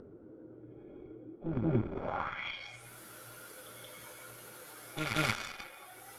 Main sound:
sigh